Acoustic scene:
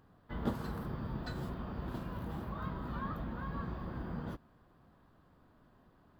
street